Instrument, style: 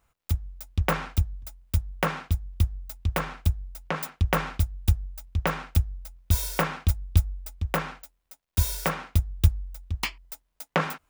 drum kit, rock